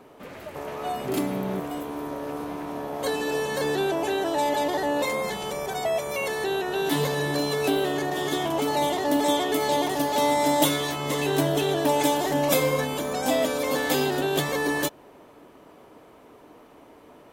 20071209.reel.start
the beginning of a traditional reel played in street performance by two guys with the uilleann pipes and bouzouki. As I had requested permission to record one of them says in Spanish 'let's play something nice'
traditional, bouzouki, uilleann-pipes, reel